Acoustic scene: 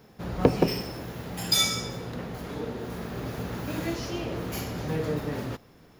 restaurant